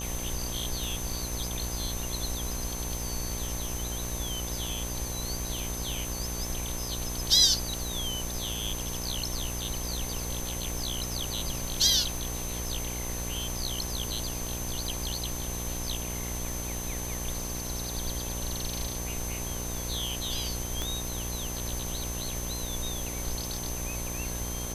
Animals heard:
Eurasian Skylark, Hawaii Amakihi